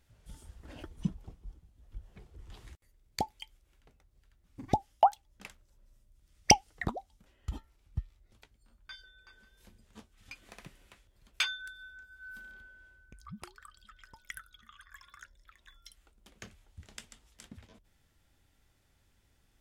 Uncorking a bottle, pouring in a glass, manipulating a glass, man drinking while making noise, pouring
bottle, corkswrew, dink, fill, glass, mouth-noises, pour, pouring, water